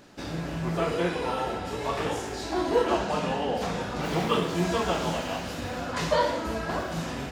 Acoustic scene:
cafe